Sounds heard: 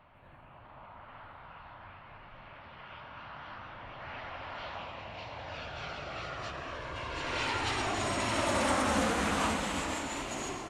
aircraft, vehicle